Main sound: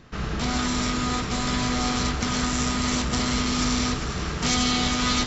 slide rail